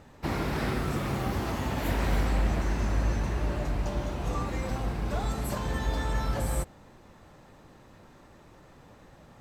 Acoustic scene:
street